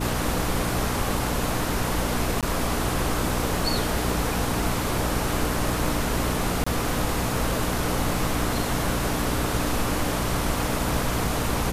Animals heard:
Evening Grosbeak